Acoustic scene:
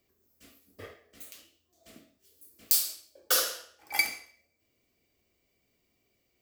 restroom